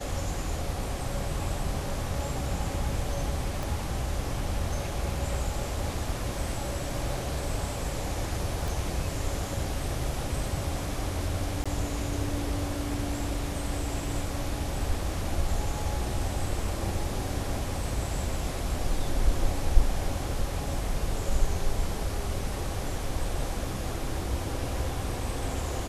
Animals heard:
Black-capped Chickadee